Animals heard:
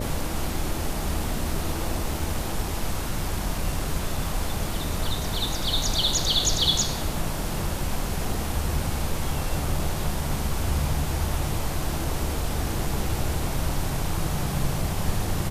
Ovenbird